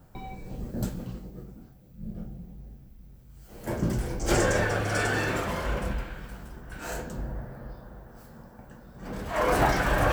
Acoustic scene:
elevator